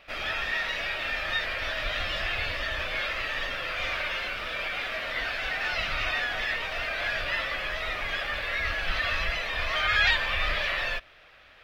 svalbard gnaalodden nearer 20060903
recorded below bird cliff Gnaalodden, Svalbard. Distance 50 meters. Primarily Kittiwakes. Marantz PMD 671. Sennheiser stereo handmic.
cliff, bird